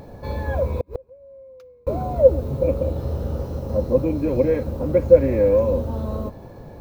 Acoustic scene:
car